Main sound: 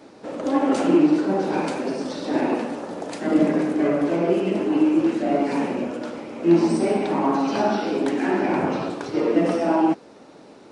saxophone